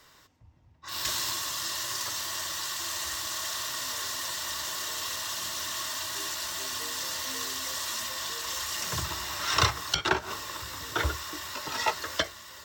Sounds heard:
cutlery dishes, phone ringing, running water